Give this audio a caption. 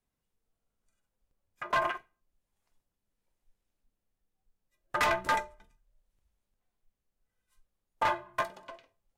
Me dropping a wooden batten on my driveway at various heights. I did it around 21:30 so there would be no traffic or bird noises etc. Nice clean sound.
If not, that's fine ๐Ÿ˜Š
The more the merrier. Thanks